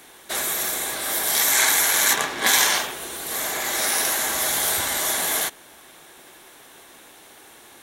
Cutting the carwash
Short recording from my apartment window of a carwash being cut in half. Not lots to hear, but interesting nonetheless.
cutting, cut, industrial, metal